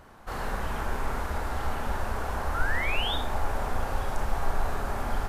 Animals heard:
Red-eyed Vireo